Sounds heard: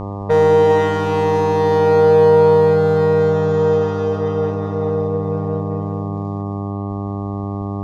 wind instrument and woodwind instrument, musical instrument, music